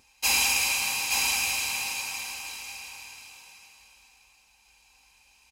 this series is about transition sfx, this is stacked sound effects made with xsynth,dex and amsynth, randomized in carla and layered with cymbal samples i recorded a long time ago
transition, woosh, cymbal, white, hit, sfx, crash